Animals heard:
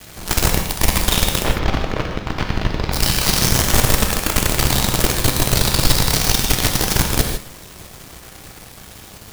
Black-throated Blue Warbler, Blue-headed Vireo